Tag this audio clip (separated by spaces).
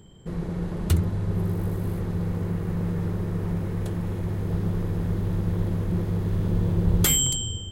kitchen noise